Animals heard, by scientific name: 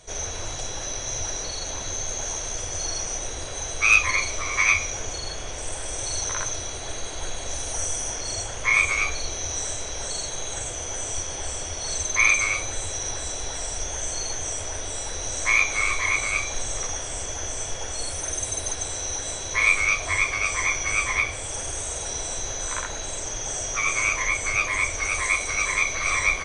Boana albomarginata, Leptodactylus notoaktites, Phyllomedusa distincta